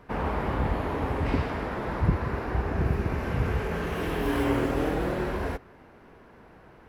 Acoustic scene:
street